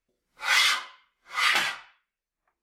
Metal Slide 8
Metal on Metal sliding movement
Metal, Metallic, Movement, Scrape, Scratch, Slide